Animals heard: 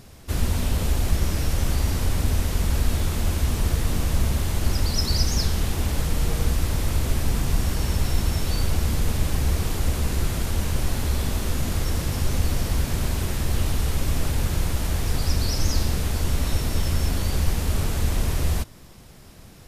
Black-throated Green Warbler, Brown Creeper, Magnolia Warbler